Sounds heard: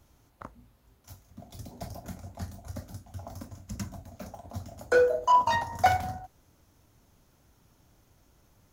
keyboard typing, phone ringing